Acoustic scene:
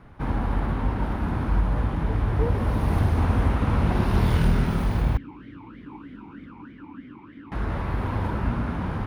street